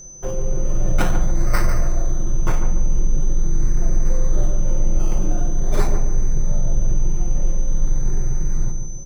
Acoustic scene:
elevator